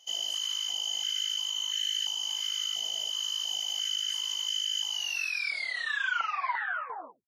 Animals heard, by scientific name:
Oecanthus latipennis